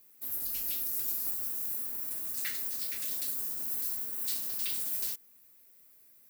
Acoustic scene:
restroom